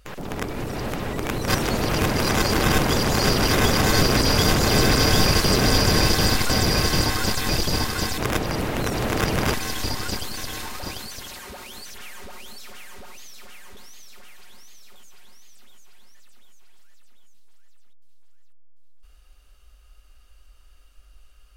Noisy Thing
All these sounds were synthesized out of white noise being put through many, many plugins and filters.
noise, hi-fi, minimal, minimalistic, silence, fx, experimental